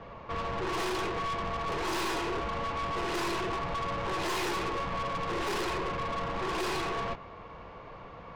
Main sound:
slide rail